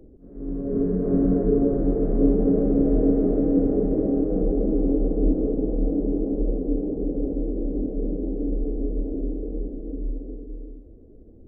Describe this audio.
Dark Emptiness 023
soundscapes, flims, pad, sound, terrifying, cinematic, atmo, drone, dramatic, ambient, dark, sinister, experimental, tenebroso, film, creepy, oscuro, suspense, drama, effects, atmosphere, deep, game, terror